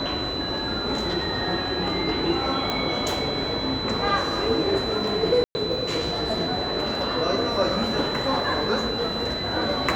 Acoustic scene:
crowded indoor